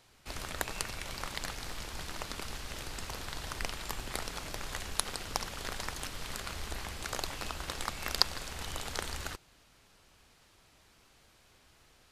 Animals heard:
American Robin